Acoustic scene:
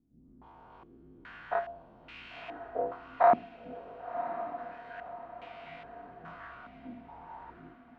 restroom